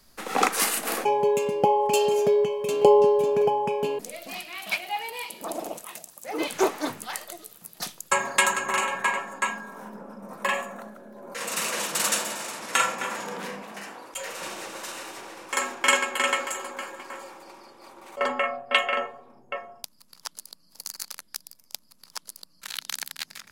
Formatted for use in the Makenoise Morphagene eurorack module. These live acoustic recordings i made with a Sony PCM M10 around my house / farm in Thailand. They concentrate on the percussive hits, scrapes, cuts, frogs, insects, water wells, metal farm things, gongs, railings, fans, crushed snail shells, creaks, dogs, drips and clicks. Useful for musique concrete artists.